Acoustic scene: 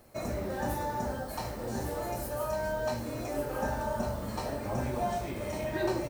cafe